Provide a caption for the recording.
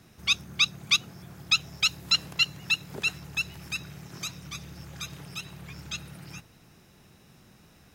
Black-winged Stilts angrily calling as they overfly me